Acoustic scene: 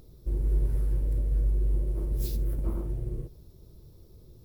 elevator